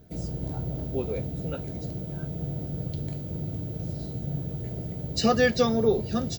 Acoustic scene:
car